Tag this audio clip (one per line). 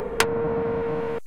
collab-1
FM
frequency-modulation
perc
percussion
synth
synthesized